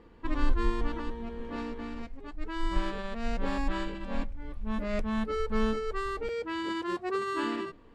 road gypsies accordion
Two gypsies playing their accordions on the street after my request. Recorded with a Tascam HD-P2 and a AKG SE-300B mic (capsule CK91).